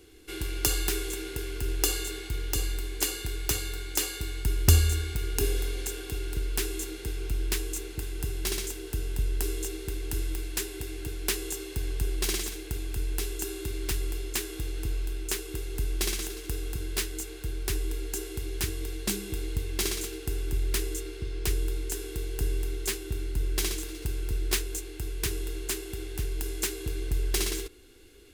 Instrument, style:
drum kit, latin